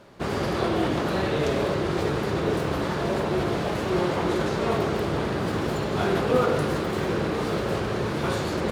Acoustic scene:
subway station